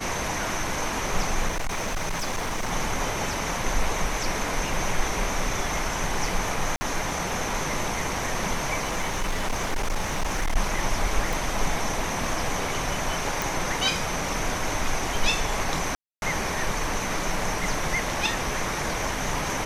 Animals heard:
Hamerkop, Red-chested Cuckoo